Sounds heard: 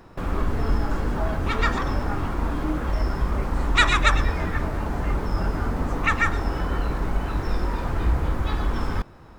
gull and seagull, bird, wild animals, animal